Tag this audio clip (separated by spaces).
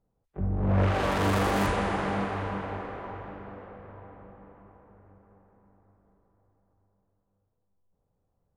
cinematic dark dramatic film movie scary sci-fi sfx sound-design synth